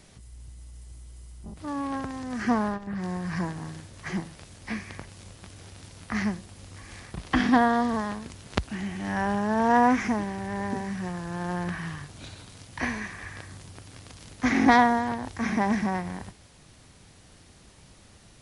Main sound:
laughter